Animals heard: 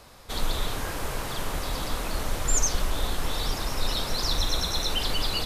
Mountain Chickadee, Yellow-rumped Warbler